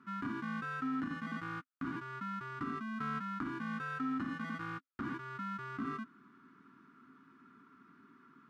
Tough fight
The feeling I got from this - when I was making it but also after - is like...
When you try to get through the end of the day at work - or fighting your way through a dungeon with hordes of Goblins and your arms starting to hurt from swinging the sword.
It's raw. It's tough.
Credits are much appreciated!
I would love to see!
raw, Drum, Electronic, 16-bit, Chiptune, loop, Beats